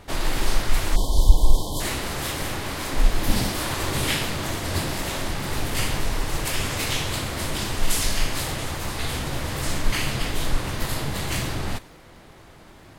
My field recording of the rain at my house in Bangkok, Thailand, but then the rain began to stop. You can are also hear some building construction sound slightly in the background.
Recorded with Zoom H1.
bangkok, construction, rain, raining